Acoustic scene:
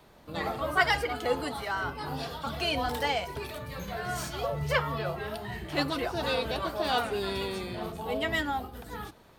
crowded indoor